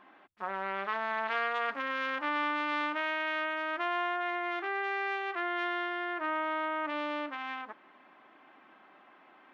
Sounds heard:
trumpet, brass instrument, musical instrument, music